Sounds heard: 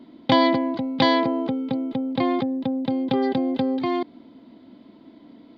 electric guitar, guitar, plucked string instrument, musical instrument, music